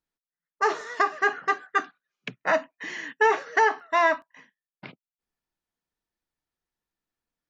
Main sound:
laughter